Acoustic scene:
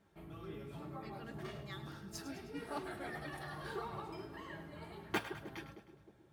crowded indoor